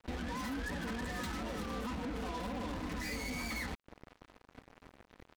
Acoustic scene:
park